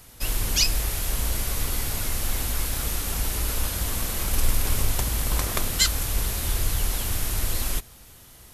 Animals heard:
Hawaii Amakihi